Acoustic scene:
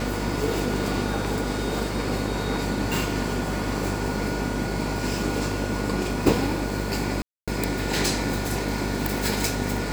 cafe